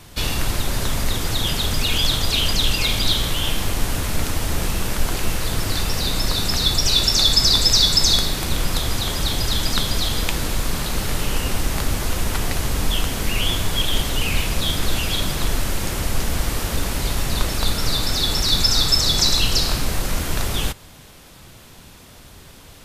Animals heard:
Ovenbird, Scarlet Tanager